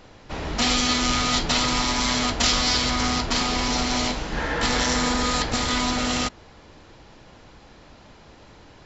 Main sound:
slide rail